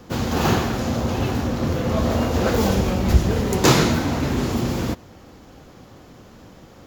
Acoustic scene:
subway station